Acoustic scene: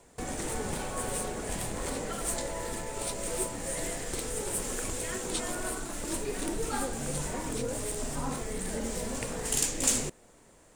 crowded indoor